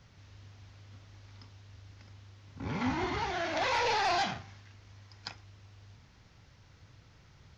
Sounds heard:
zipper (clothing), domestic sounds and home sounds